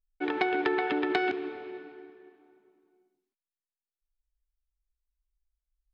Triplets delay
This is a simple loop of me playing some nice triplet delay textures on guitar. This is a stereo file with 2 guitars panned on the right and left, playing the same pattern in different octaves, offering a nice atmosphere. This was recorded with a Hagstrom F200P (awesome P90 style pickups) on a VOXAC15, using a BOSS DD7 for the delay and a Beheringer Reverb Unit (yeah, I love the lo-fi sound of that cheap box!)